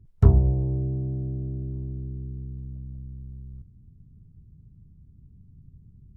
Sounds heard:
bowed string instrument, musical instrument, music